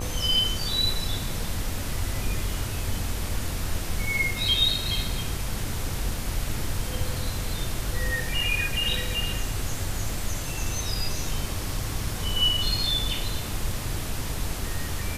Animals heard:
Black-and-white Warbler, Black-throated Green Warbler, Hermit Thrush, Mourning Dove